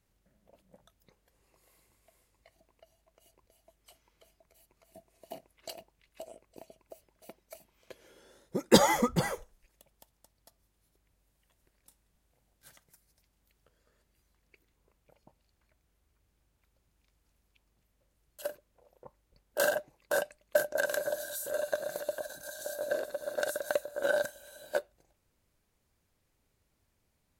Sucking on straw
Draining the last bit of drink out of a glass with a straw. Neutral internal background. Recorded with Zoom H1. Another sound effect from the makers of Release The Clowns Sketch Comedy Podcast.
field-recording, water